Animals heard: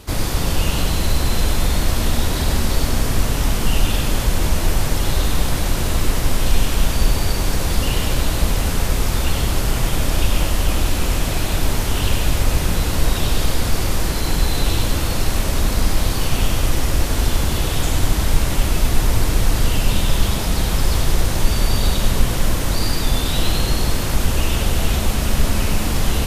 Black-throated Green Warbler, Eastern Wood pewee, Ovenbird, Red-eyed Vireo, Winter Wren